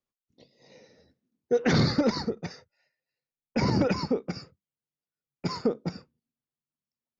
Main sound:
cough